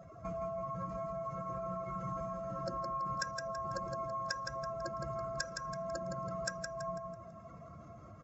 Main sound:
valve